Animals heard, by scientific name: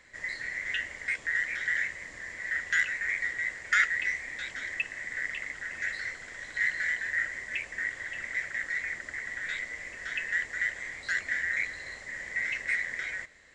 Boana bischoffi, Boana leptolineata, Sphaenorhynchus surdus